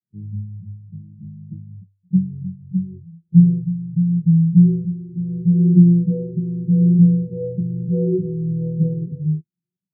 guitar drums piano loops, its a bit fast for a dirge...